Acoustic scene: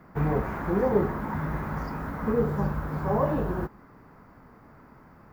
residential area